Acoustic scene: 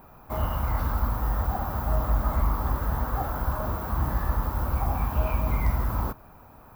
park